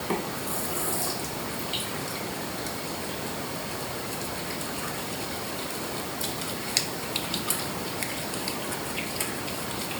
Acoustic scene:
restroom